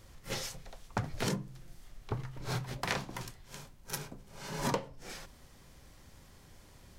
the sound of feel scraping the stairs of a house in london